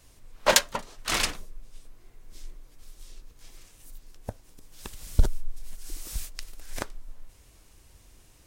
Putting on socks
Comfy, Socks, Warm